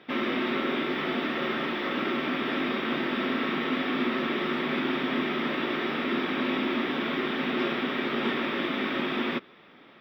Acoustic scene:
subway